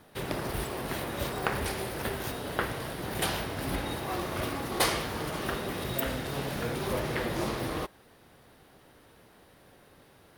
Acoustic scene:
subway station